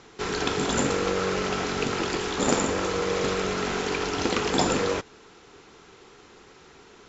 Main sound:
pump